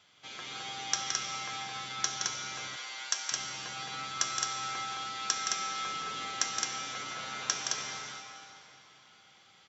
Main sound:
valve